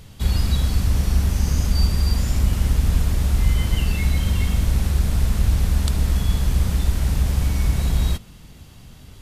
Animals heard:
Black-throated Green Warbler, Hermit Thrush